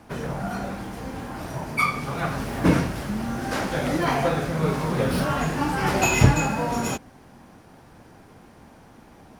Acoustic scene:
restaurant